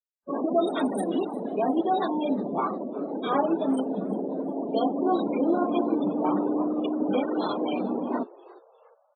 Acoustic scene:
bus